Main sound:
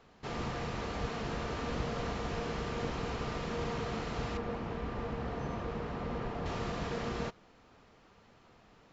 fan